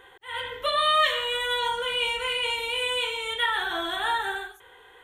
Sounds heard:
human voice